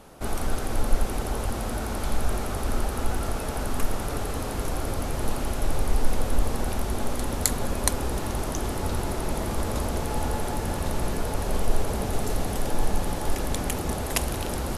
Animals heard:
Canada Goose